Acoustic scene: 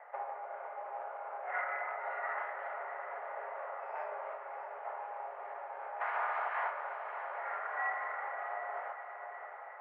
elevator